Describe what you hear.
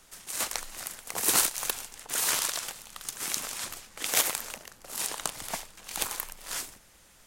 Footsteps Walking Boot Dry Leaves-Fern-Crunch
A selection of short walking boot sounds. Recorded with a Sennheiser MKH416 Shotgun microphone.